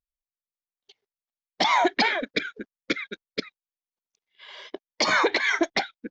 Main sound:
cough